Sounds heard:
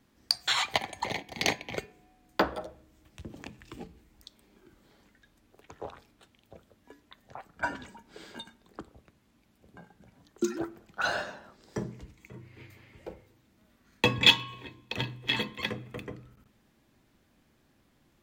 cutlery dishes